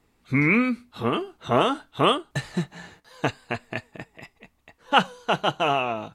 VG Voice - Hero
Voice samples for video games I made for a TIGSource game competition using Audacity. They're made to be chopped up and as flexible as possible for a video game.
This one is of a male hero type character. The sample includes no words, just vocalizations like grunts, eating sounds, and hit sounds.
non-verbal, video-game, vocal